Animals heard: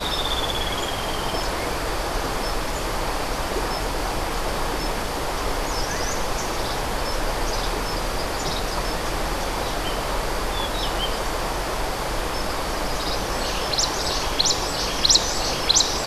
Cabanis's Wren, Streak-headed Woodcreeper